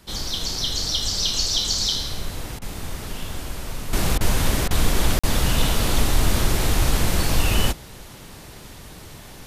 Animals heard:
Ovenbird, Red-eyed Vireo